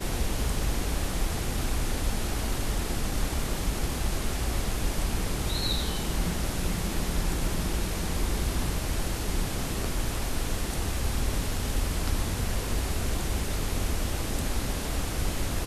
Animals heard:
Eastern Wood-Pewee